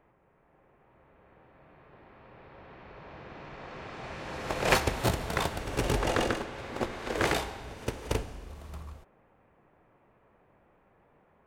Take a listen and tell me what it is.
My coffe-machine (a Senseo) went bezerk last Tuesday. I added some madness to the recording using granular synthesis and revers. The result will end up in one of my compositions, it is the power-of-fracture. To be honest, I like this kind of madness...